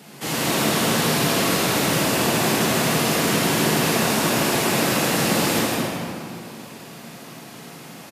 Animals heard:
Ovenbird